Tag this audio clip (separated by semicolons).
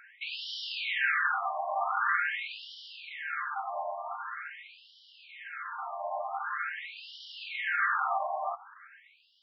background; granular; processed